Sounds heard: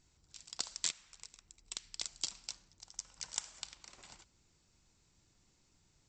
wood